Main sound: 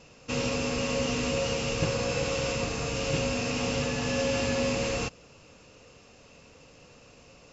slide rail